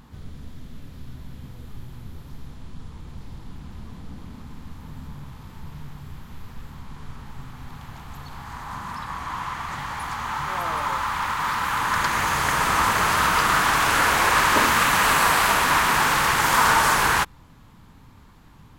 passbys w talking 3
Group pass-by with talking then some birds.
Part of a series of recordings made at 'The Driveway' in Austin Texas, an auto racing track. Every Thursday evening the track is taken over by road bikers for the 'Thursday Night Crit'.
bicycle, field-recording, human, nature